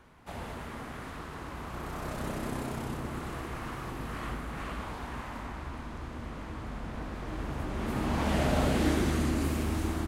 0352 Intense traffic
Intense traffic in Seosomun-ro.
20120705